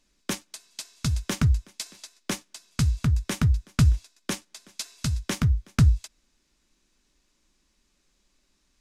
A collection of sounds created with Electribe MX1 in Vemberaudio Shortcircuit, some processing to get Toms & Hats, and a master multiband limiter to avoid peaks.
Col.leció de sons creats amb una Electribe MX1 samplejats i mapejats en Vemberaudio Shortcircuit, on han sigut processats per obtenir Toms, Hats i altres sons que no caben dins dels 9. Per evitar pics de nivell s'ha aplicat un compressor multibanda suau i s'ha afegit una lleugera reverb (Jb Omniverb) per suavitzar altres sons.
Enjoy these sounds and please tell me if you like them.
Disfrutad usando éstos sonidos, si os gustan me gustará saberlo.
Disfruteu fent servir aquests sons, si us agraden m'agradarà saber-ho.